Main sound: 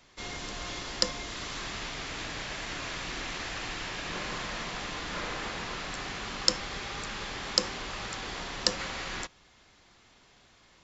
valve